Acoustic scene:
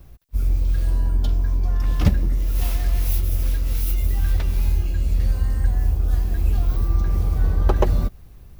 car